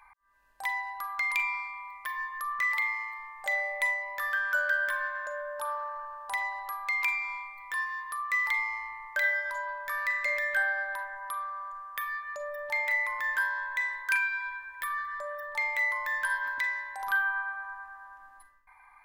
Music Box Clockwork - Lullaby
I've recorded a little clockwork music box.
I hope someone would enjoy this as much as I do... :D
Hardware: Zoom H1.